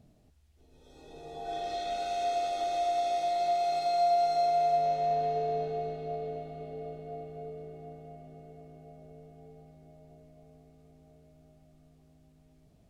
Cymbal Swell 006
bowed cymbal swells
rare 18" Zildjian EAK crash ride
clips are cut from track with no fade-in/out. July 21St 2015 high noon in NYC during very hot-feeling 88º with high low-level ozone and abusive humidity of 74%.
soundscape, ambient, overtones, bowed-cymbal, ambiance, atmosphere